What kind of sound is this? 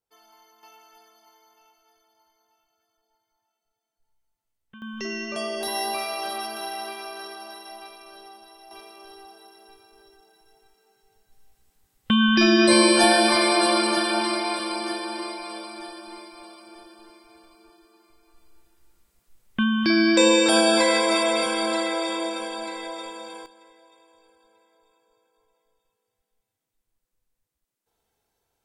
Calm Emtim Bell music
Calm looping Emtim Bell music made for multiple purposes created by using a synthesizer and recorded with Magix studio. Edited with audacity.
ambience, ambient, bell, calm, emtim, loop, music, peaceful, relaxed, serene